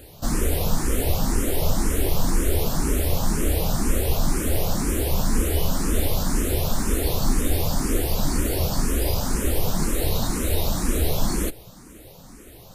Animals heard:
Hermit Thrush, Winter Wren